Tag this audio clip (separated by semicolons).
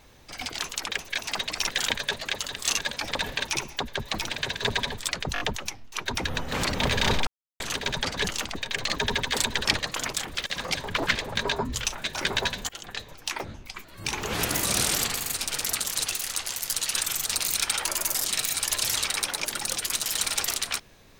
distorted; weird